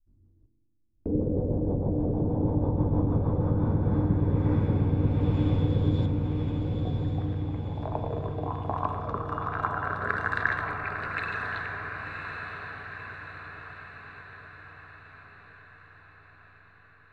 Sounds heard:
coffee machine, microwave, running water